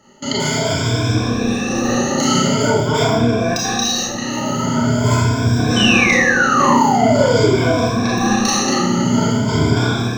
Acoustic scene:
crowded indoor